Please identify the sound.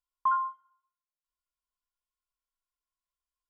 GASP UI Confirm
Sound FX for signaling a correct selection or confirmation.
Confirm, FX, Interact, UI